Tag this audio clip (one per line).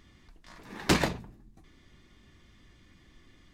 car
crash
hit